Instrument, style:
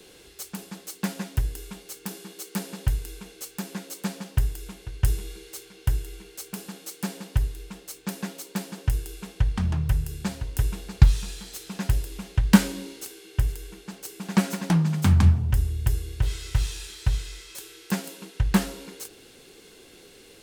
drum kit, jazz